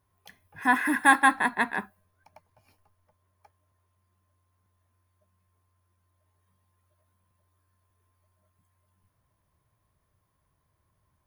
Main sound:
laughter